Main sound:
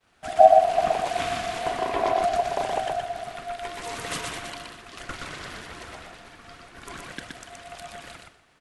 waves